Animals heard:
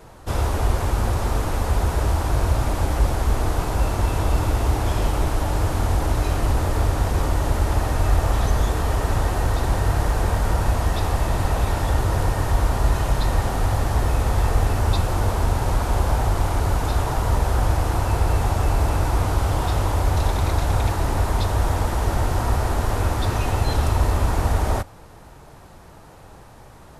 Belted Kingfisher, Red-winged Blackbird